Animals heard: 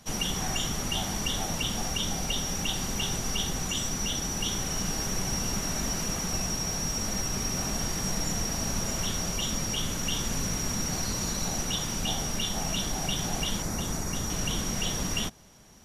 Gray Apalis